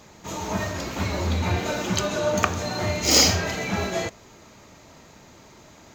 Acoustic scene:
restaurant